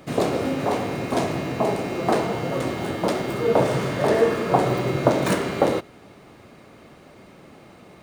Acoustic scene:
subway station